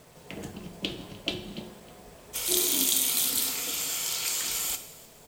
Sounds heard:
running water